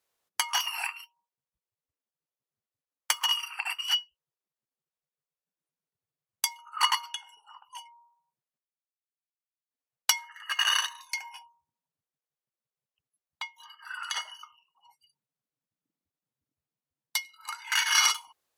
Eating soup
eat, soup, spoon